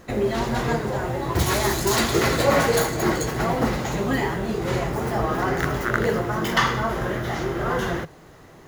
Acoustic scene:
cafe